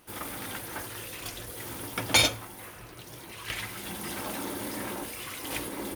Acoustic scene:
kitchen